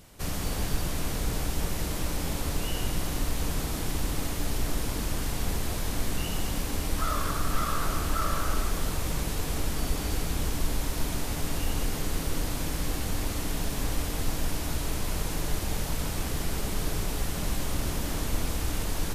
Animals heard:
American Crow, Black-throated Green Warbler